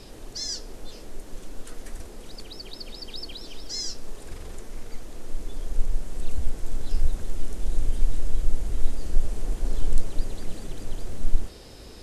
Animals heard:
Hawaii Amakihi